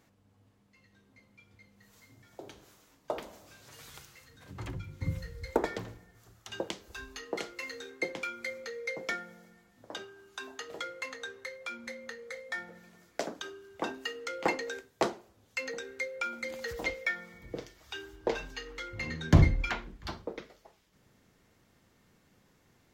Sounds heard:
door open close, footsteps, phone ringing